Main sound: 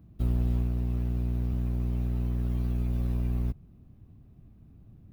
sneeze